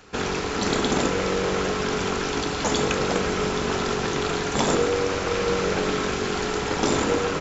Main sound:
pump